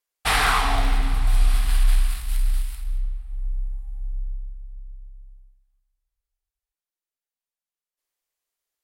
Spell explosion 2
Heavily relying on granular synthesis and convolution
impact, wizard, explosion